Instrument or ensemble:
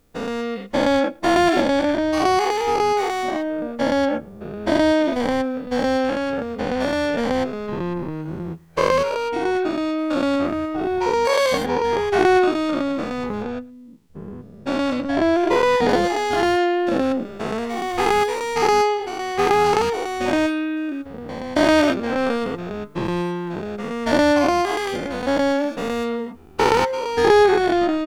acoustic guitar